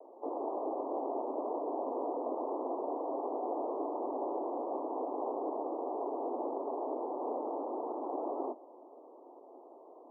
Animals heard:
Chestnut-sided Warbler, Eastern Wood pewee, Red-eyed Vireo, Scarlet Tanager, White-breasted Nuthatch